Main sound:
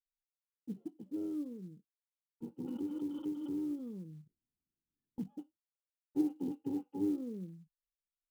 throat clearing